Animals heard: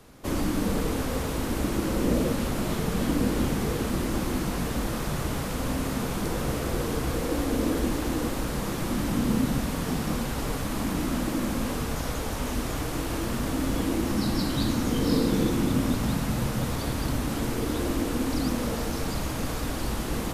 Dusky Flycatcher, Fox Sparrow